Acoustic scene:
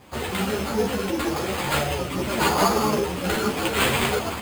restaurant